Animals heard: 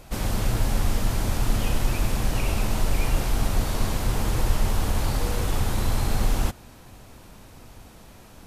American Robin, Eastern Wood pewee, Hermit Thrush